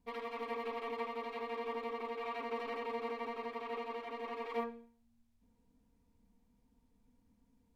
violin tremolo A#2
violin, tremolo